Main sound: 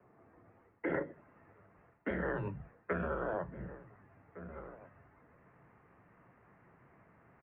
throat clearing